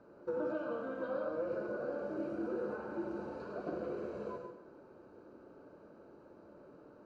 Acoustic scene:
restaurant